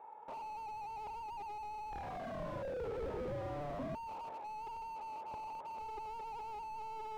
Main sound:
mosquito